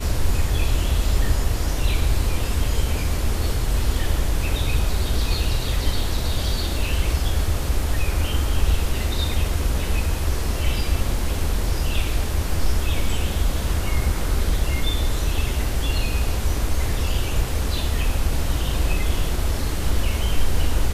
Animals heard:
Ovenbird, Red-eyed Vireo